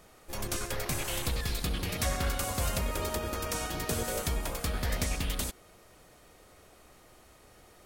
Galaga Song - 16 Weightless
It's time to get some dubstep going! You'll probably hear the original version of this song when playing Galaga Legions Deluxe. This techno musical composition that I created using OpenMPT 1.25.04.00 is what I will use in Galaga Arrangement Resurrection as well. Additional STAR WARS sound effects (including lightaber action, sparks, the sound of Darth Vader breathing, and even General Grievous coughing) are also used in this. The title of the song is "Weightless" and it is also known as "Sixteen!" The title would have been more iconic if you typed in the word WEIGHTLESS in all capital letters and replaced the IG with 16. Phew! It took lots of hard work for me to create this! And watch out – you're gonna collide into General Grievous' loud, asthmatic coughs! The more you hear them, the more annoyed you'll get!
arrangement, composition, coughs, dance, dubstep, effects, electronic, galaga, galaxian, general-grievous, hyperspace, lord-vader, modplug-tracker, music, musical, music-creation, noise, openmpt, sfx, sixteen, sound-effects, sparks, star-wars, stereo, synth, synthesized, techno, video-games, vortex, weightless